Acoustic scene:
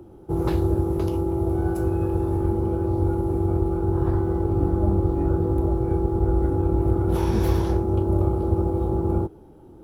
bus